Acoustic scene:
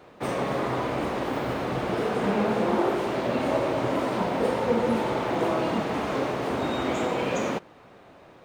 subway station